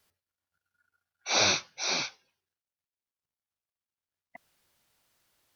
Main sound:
sniff